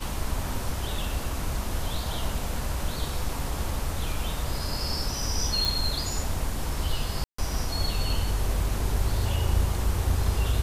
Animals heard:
Black-throated Green Warbler, Red-eyed Vireo